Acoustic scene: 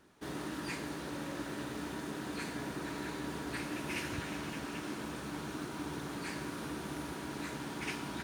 park